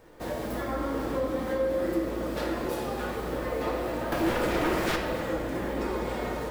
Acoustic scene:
restaurant